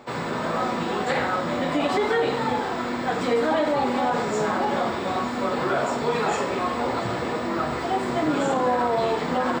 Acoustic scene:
cafe